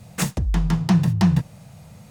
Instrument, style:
drum kit, afrocuban